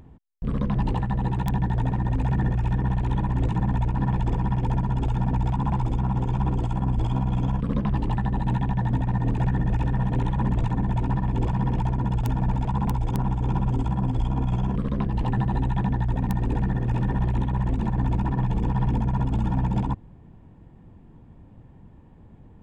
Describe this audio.
The extremly long ships that traffic Danube have Engines with a characteristic sound. I don't know what Engines they have but here is a 135 meters long vessel, rather newbuilt and just now filled by some stuff like sand.
Engine, ship, river, boat